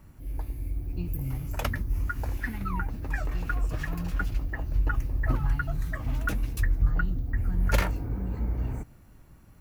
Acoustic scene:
car